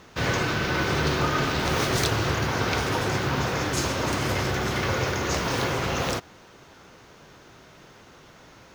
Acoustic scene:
residential area